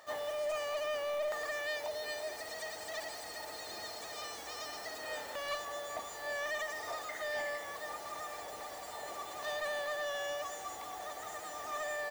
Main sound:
mosquito